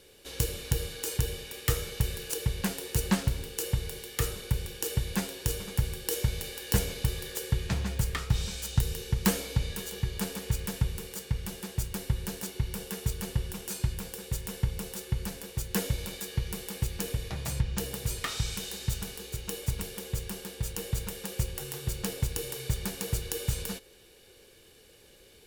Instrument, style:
drum kit, latin